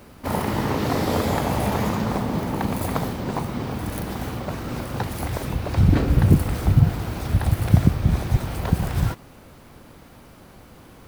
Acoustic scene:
residential area